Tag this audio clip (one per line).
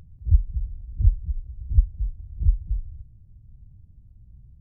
stethoscope
human
panic